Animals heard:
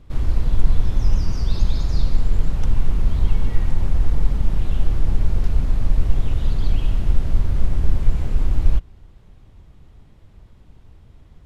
Chestnut-sided Warbler, Red-eyed Vireo, Wood Thrush